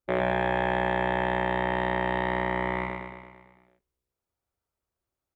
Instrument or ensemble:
accordion